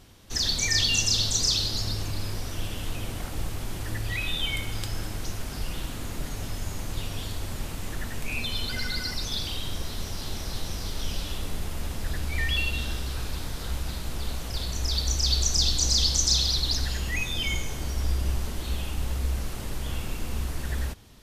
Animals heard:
Black-and-white Warbler, Brown Creeper, Chestnut-sided Warbler, Ovenbird, Red-eyed Vireo, Wood Thrush